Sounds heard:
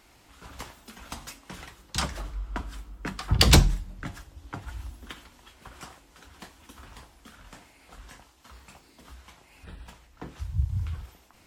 door open close, footsteps